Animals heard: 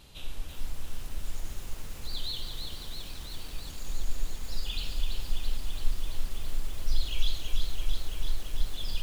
Black-capped Chickadee, Red-eyed Vireo